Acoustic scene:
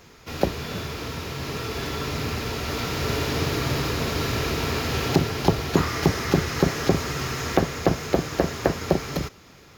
kitchen